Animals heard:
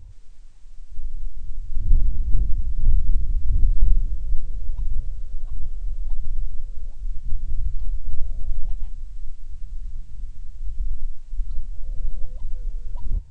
Hawaiian Petrel